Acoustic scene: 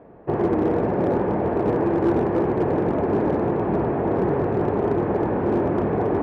subway station